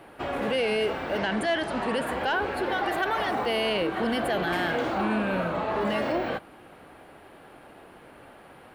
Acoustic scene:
crowded indoor